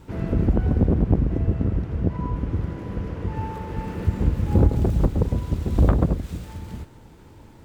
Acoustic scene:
park